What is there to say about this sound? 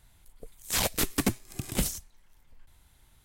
duct tape being pulled